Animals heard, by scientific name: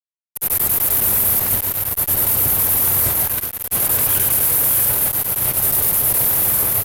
Myopsalta mackinlayi